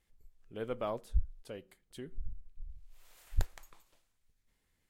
180081 Leather Belt 01
Taking a leather belt out of the loops of a jean.
Belt, Jean, Leather, OWI, Removing, Slapping